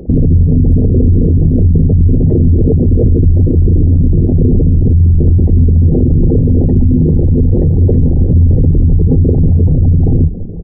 Cruiseship - inside, crew cabin daytime (air condition, low engine sound, occasional sounds from the next cabin). No background music, no distinguishable voices. Recorded with artificial head microphones using a SLR camera.